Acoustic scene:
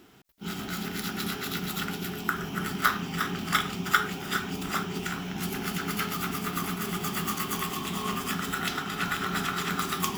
restroom